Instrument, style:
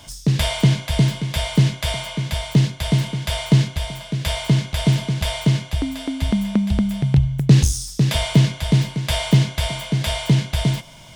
drum kit, afrocuban